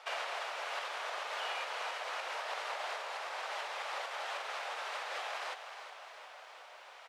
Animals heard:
American Robin